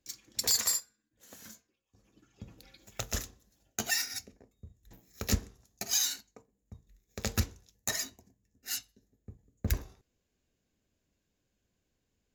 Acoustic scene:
kitchen